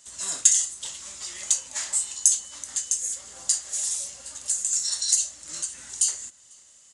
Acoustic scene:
restaurant